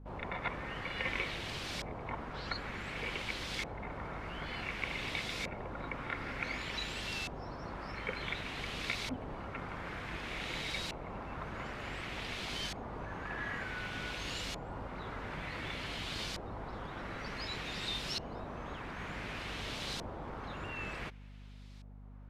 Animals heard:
Blue-naped Mousebird, Meyer's Parrot, Red-cheeked Cordonbleu, Red-rumped Swallow, Superb Starling